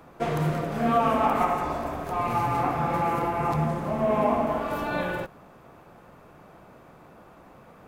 Ranting Guy With Saxophone
Underground subway platform recording. A man is ranting and making guttural noises for the first half. Someone audibly tells him "go home", and the man lets out a final gawp. As he leaves, a street performer with saxophone mockingly plays some Bach.
Recorded with an Edirol R-09.
subway, howling, male, field-recording